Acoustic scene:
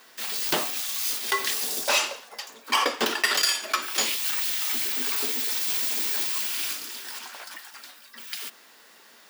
kitchen